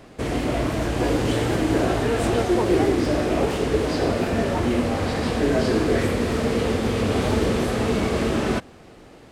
Medellin Metro Busy Frequent Walla FormatA
Ambience and walla from a Medellin's metro station with frequent trains passing by Ambisonics Format A. Recorded with Zoom H3-VR.